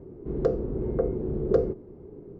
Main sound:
valve